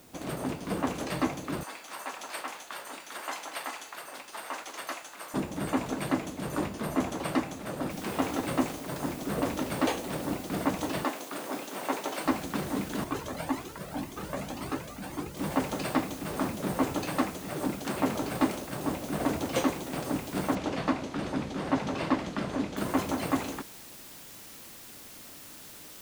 Wooden Gear inside of old Watermill
That sound was recorded in Mai 2016 inside an old watermill house in Bavaria, where the old waterwheel still drives a wooden gear with cogwheels. Originally that watermill had several purposes like hammering, sawing, pressing oil from different fruits or producing paper.
external, field-recording, stereo, recorder